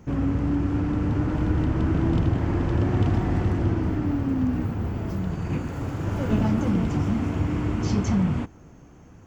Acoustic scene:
bus